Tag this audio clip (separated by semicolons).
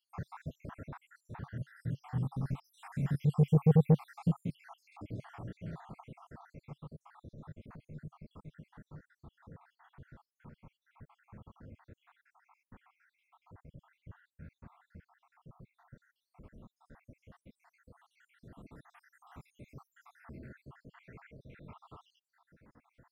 AudioDramaHub; City; field-recording; Los-Angeles; Street; traffic